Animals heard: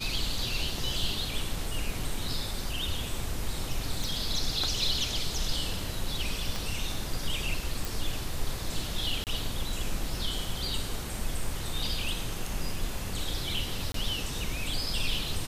Black-throated Blue Warbler, Eastern Chipmunk, Ovenbird, Red-eyed Vireo, Scarlet Tanager